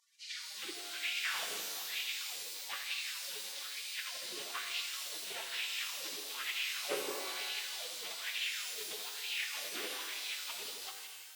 Simulação de um modelo de aparelho mais antigo, sem programação para distinguir sons “mais importantes”, faz com que a ampliação do ruído do comboio e das pessoas a conversar ao mesmo tempo.
rudo, comboio, conversa